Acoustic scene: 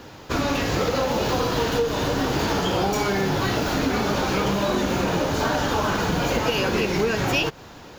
crowded indoor